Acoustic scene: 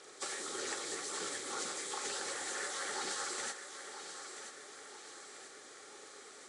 kitchen